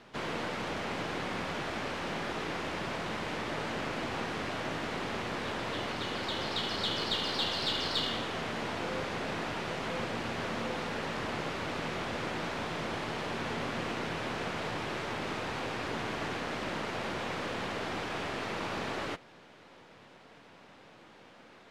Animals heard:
Ovenbird